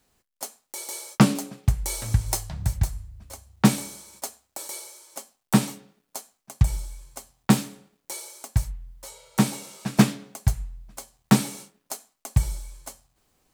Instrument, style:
drum kit, jazz